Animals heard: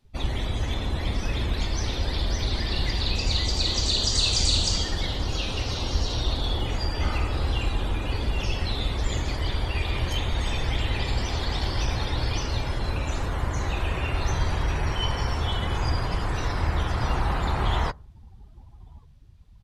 Common Yellowthroat, Gray Catbird, Northern Cardinal, Ovenbird, Song Sparrow